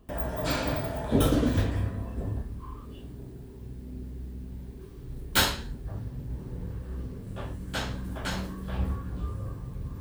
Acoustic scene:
elevator